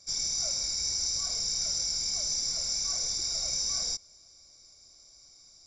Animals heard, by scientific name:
Physalaemus cuvieri